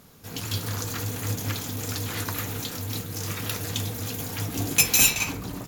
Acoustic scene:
kitchen